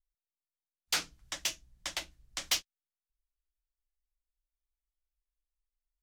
32 baile suecos
baile de zapatos madera
baile, pasos